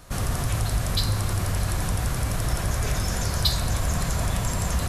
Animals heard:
Red-winged Blackbird